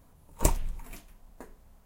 bath door O
close, bath, closing, door, open, opening